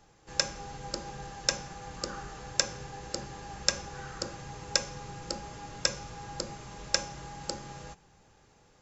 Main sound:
valve